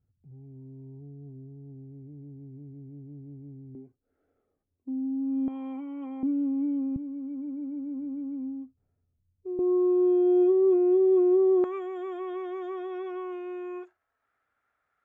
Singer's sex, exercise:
male, long tones